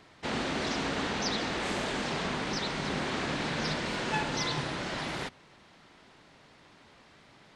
nyc 5thave west14thst runrun
Walking on 5th Avenue and West 14th Street in New York City recorded with DS-40 and edited in Wavosaur.
urban, new-york-city, field-recording, ambiance